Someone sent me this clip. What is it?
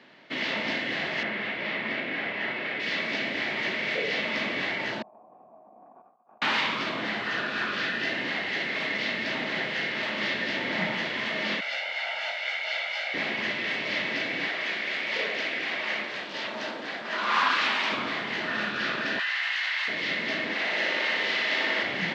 A factory sound simulated with brush-teeth sound loop samples. Processed with DSP-Quattro X.